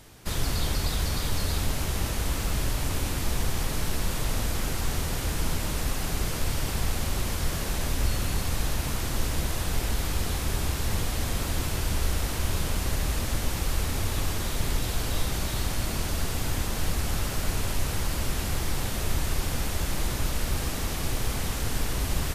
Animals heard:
Ovenbird